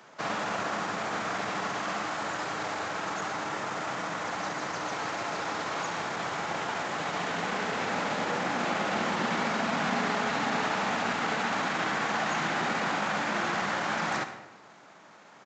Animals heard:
Black-capped Chickadee